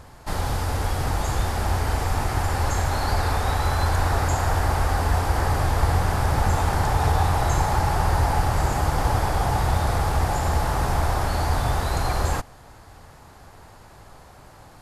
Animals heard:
unidentified bird